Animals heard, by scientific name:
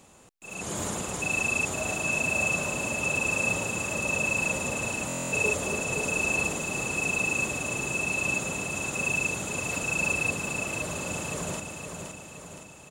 Oecanthus pellucens